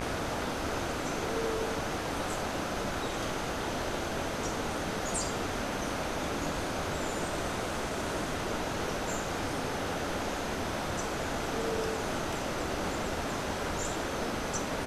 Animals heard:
Rufous-capped Warbler